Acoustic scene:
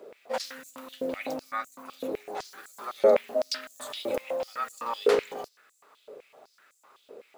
restaurant